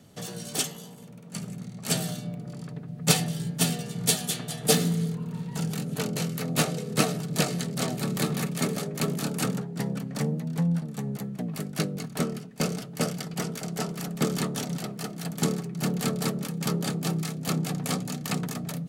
guitarra desafinada
A friend of mine was changing his guitar strings so I decided to record it on my iPhone.
out, tone, Guitar, nylon, guitarra, detuning, acoustic, desafinada